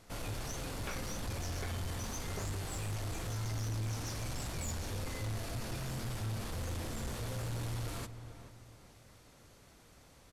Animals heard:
Andean Emerald